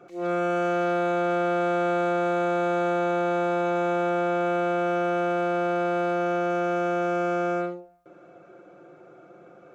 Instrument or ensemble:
alto saxophone